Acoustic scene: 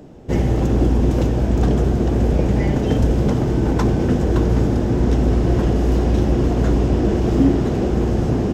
subway